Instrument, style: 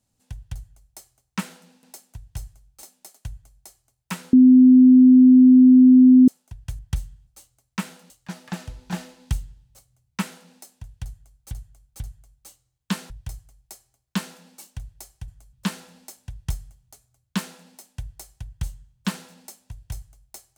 drum kit, rock